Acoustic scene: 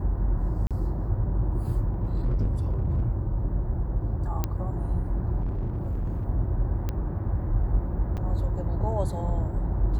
car